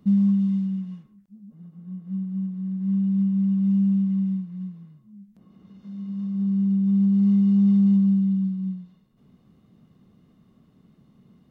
Pop Bottle Whistles 1
Blowing on a plastic bottle.
blow, bottle, plastic, pop, soda, toot, whistle